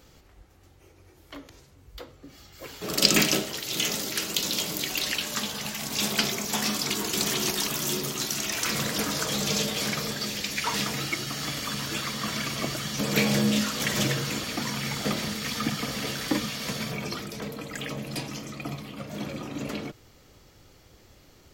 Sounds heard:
running water